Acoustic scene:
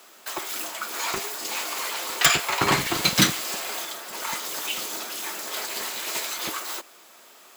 kitchen